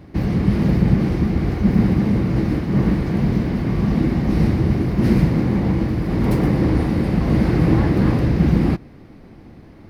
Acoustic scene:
subway